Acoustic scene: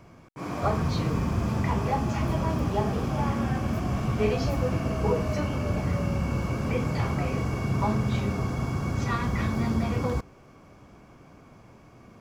subway